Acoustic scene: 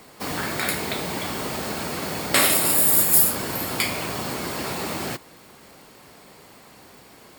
restroom